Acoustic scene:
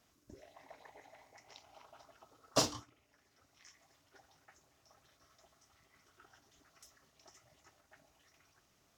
kitchen